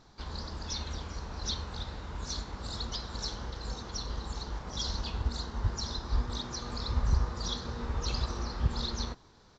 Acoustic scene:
park